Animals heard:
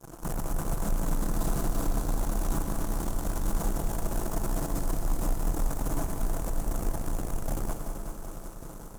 Dark-eyed Junco, Ovenbird